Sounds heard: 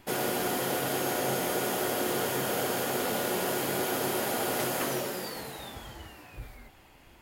vacuum cleaner